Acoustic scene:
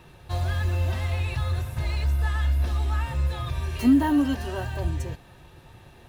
car